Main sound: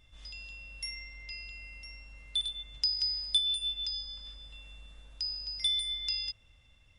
bell